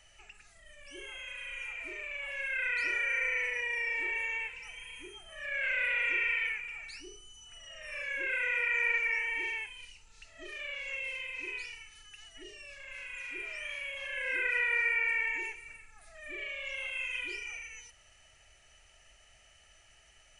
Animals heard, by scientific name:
Leptodactylus labyrinthicus, Physalaemus albonotatus, Physalaemus cuvieri